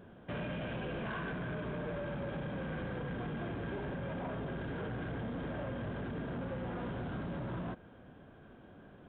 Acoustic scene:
subway station